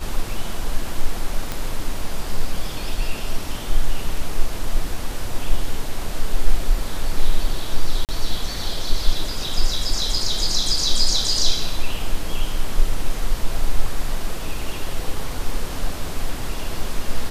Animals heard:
Ovenbird, Red-eyed Vireo, Scarlet Tanager